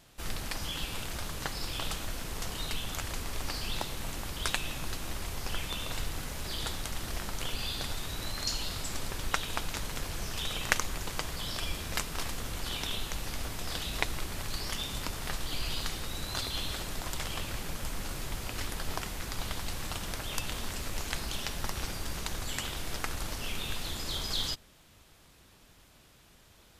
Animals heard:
Eastern Wood pewee, Ovenbird, Red-eyed Vireo